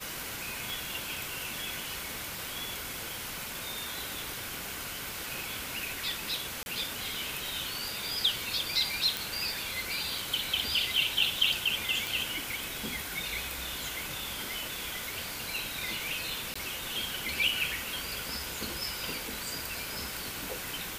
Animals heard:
Little Bee-eater, Scarlet-chested Sunbird